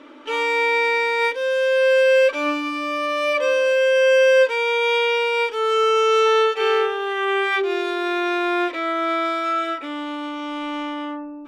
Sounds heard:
bowed string instrument, musical instrument, music